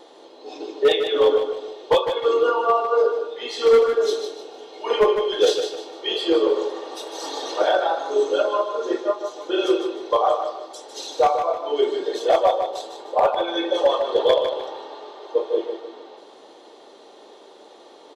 01 Installation Raval
Ambient sound of Carrer L'hospital in El Raval in the centre of Barcelona
catalunya, people, raval, barcelona, spain, el